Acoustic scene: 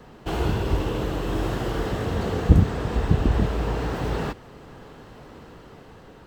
street